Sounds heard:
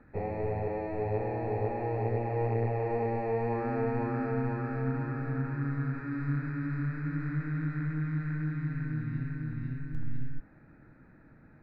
singing, human voice